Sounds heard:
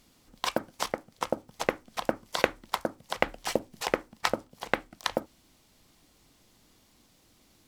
run